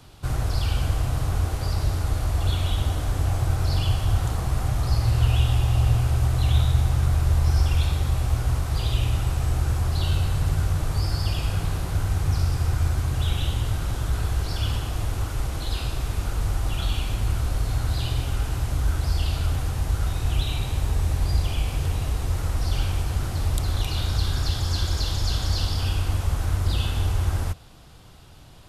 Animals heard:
Ovenbird, Red-eyed Vireo